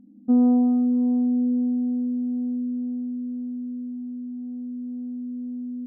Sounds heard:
bass guitar, guitar, plucked string instrument, musical instrument, music